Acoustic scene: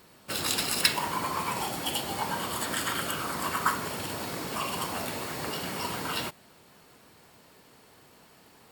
restroom